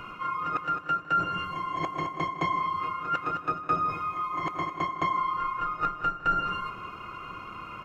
a processed piano loop from a horror film i scored; made with Native Instruments Kontakt and Adobe Audition
electronic, piano, sequence, loop, processed, eerie